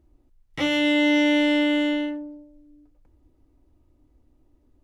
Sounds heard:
bowed string instrument, musical instrument, music